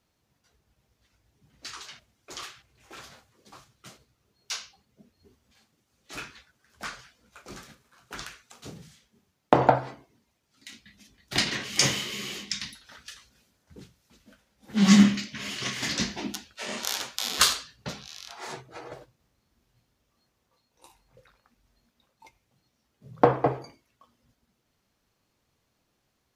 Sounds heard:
cutlery dishes, footsteps, light switch